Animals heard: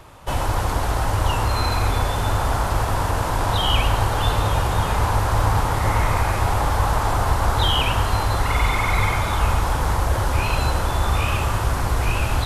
Black-capped Chickadee, Yellow-throated Vireo